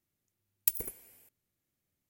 Shell Casing 3
Various Gun effects I created using:
different Snare drums and floor toms
Light Switch for trigger click
throwing coins into a bowl recorded with a contact mic for shell casings
casing, shell